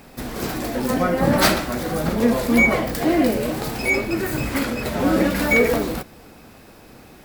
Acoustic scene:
crowded indoor